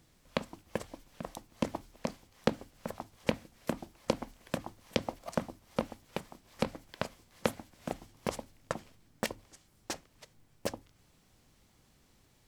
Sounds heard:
run